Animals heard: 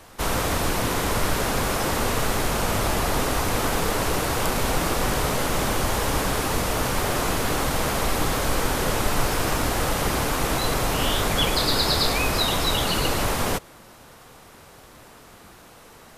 Fox Sparrow